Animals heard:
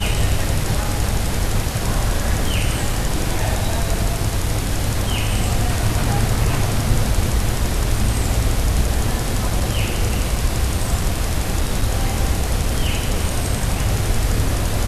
unidentified bird